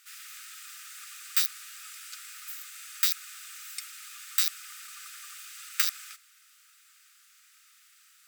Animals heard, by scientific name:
Poecilimon zimmeri